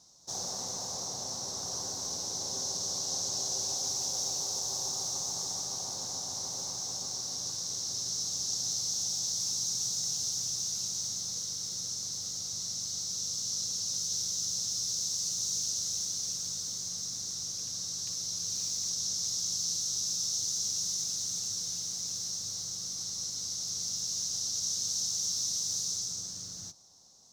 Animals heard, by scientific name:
Magicicada tredecassini